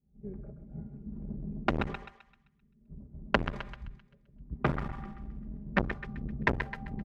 Table Slam
Adam slamming his fist on a wooden table.
table, pound, knocking, fist